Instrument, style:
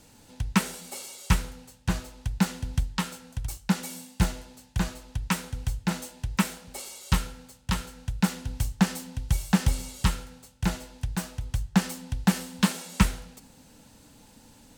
drum kit, neworleans